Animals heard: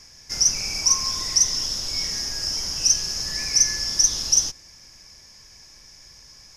Dusky-capped Greenlet, Hauxwell's Thrush, Screaming Piha